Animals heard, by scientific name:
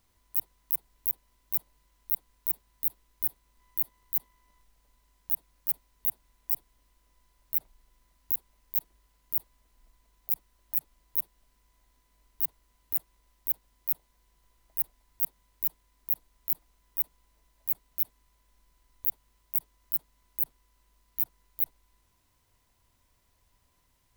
Phaneroptera nana